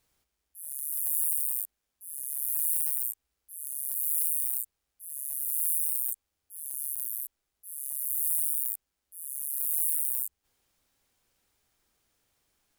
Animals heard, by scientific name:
Uromenus rugosicollis